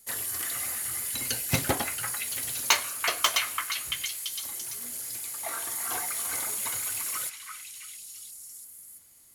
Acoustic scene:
kitchen